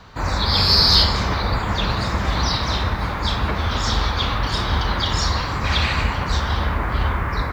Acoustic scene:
park